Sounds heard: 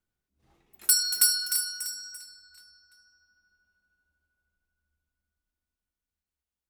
doorbell, door, domestic sounds and home sounds, alarm